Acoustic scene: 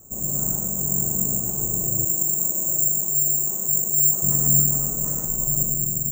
elevator